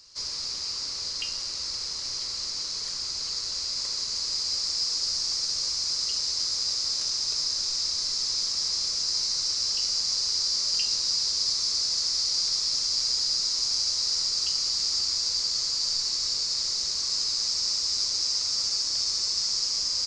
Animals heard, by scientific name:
Sphaenorhynchus surdus